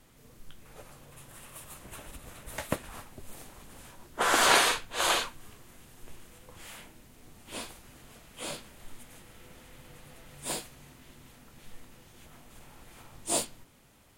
The sounds of a woman sneezing and coughing and blowing there nose
coughing, sneezing, sounds, vocals